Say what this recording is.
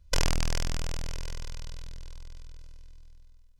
This is a sample of electronic interference. It was created using the electronic VST instrument Micro Tonic from Sonic Charge. Ideal for constructing electronic drumloops...